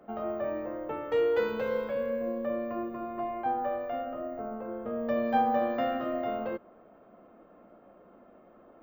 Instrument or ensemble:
solo piano